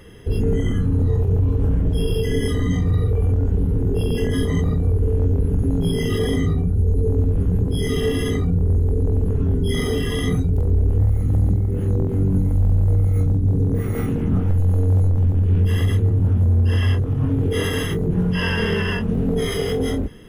Picture yourself being abducted by a highly advanced alien race, you're trapped inside one of their crafts, being far far away from earth at this point, I guess this is a soundscape that reminds me of it, created by experimenting with various free plugins including dtblkfx and thesis2b, both amazing tools on their own, more than capable of giving you glitchy squelchy hi-tech sounds.